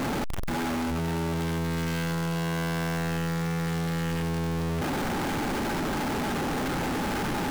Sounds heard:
bowed string instrument, musical instrument, music